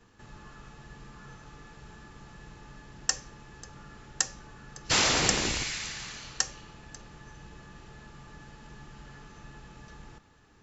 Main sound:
valve